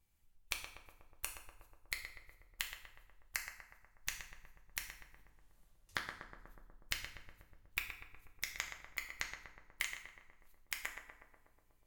snap fingers
Snapping of fingers. Recorded with Motu 896 and Studio Projects B-1. In the Anchoic chamber of the HKU.
anechoic, field-recording